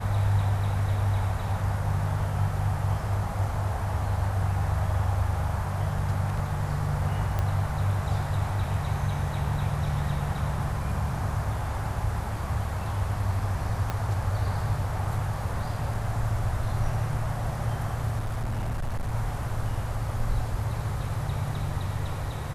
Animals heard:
Gray Catbird, Northern Cardinal